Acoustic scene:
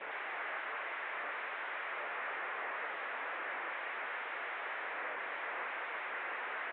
cafe